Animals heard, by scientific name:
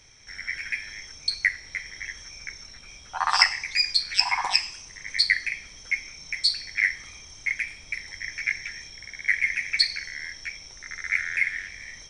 Dendropsophus minutus, Dendropsophus nanus, Phyllomedusa sauvagii, Pithecopus azureus